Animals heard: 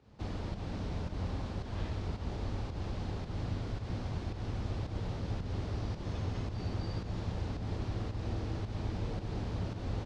Black-throated Green Warbler